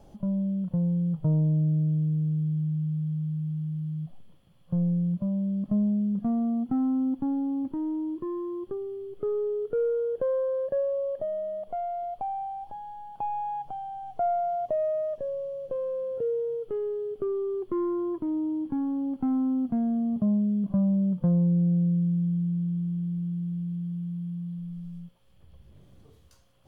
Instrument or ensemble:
electric guitar